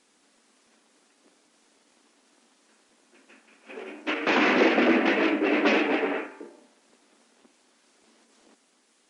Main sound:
footsteps